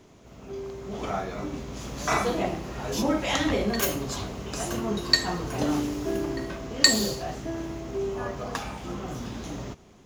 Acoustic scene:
crowded indoor